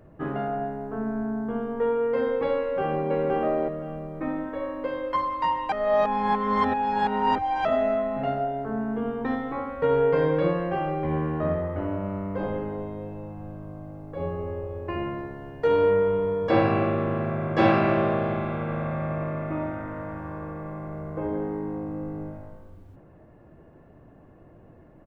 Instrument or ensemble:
solo piano